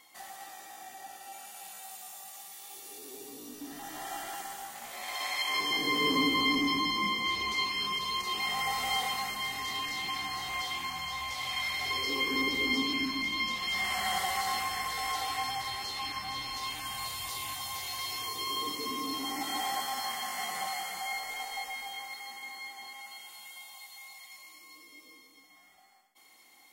A kinda spooky and experimental ambient sounds, could be something specific or broad and there are different parts to single out or crop.
-Sputnik